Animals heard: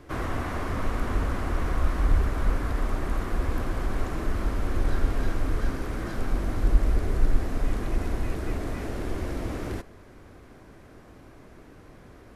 American Crow